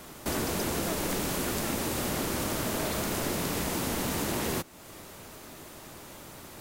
Sandwasps (Bembix) flying close to the ground on a windy day, birds in background. Rycote windshield > Sennheiser K6-ME62+K6-ME66 > Shure FP24 > iRiver H120. Unprocessed / Avispas volando muy cerca del suelo un día de mucho viento